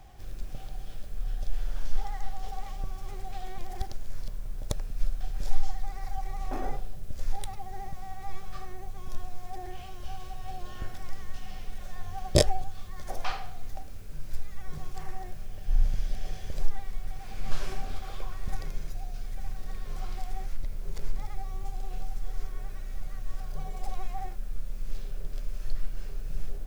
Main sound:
mosquito